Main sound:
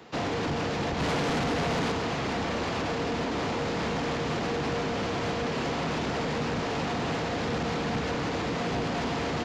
fan